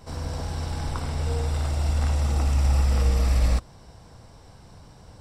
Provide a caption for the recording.
S04=08 Car-arrive
Car arriving sound, modified.
arrive, car, stopping